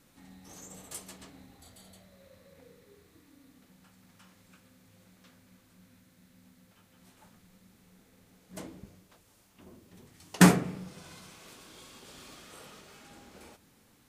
Lift opening and closing
An elevator opening and closing on a landing with reflective surfaces. Then closes and moves to another floor
elevator, hydraulics, open, doors, lift